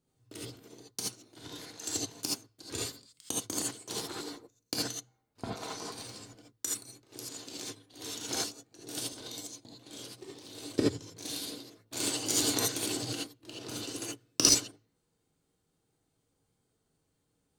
Big box of lego bricks being mixed around by hand. Microphone: Rode NTG-2. Recording device: Zoom H6.
toys-noise, clicking, play, clack, noise, clicks, sound, click, toys, legos